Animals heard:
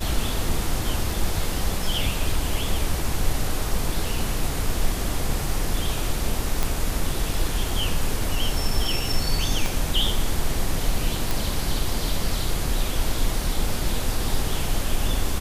Black-throated Green Warbler, Ovenbird, Red-eyed Vireo, Scarlet Tanager